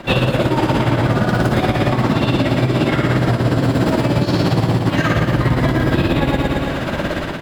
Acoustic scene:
subway station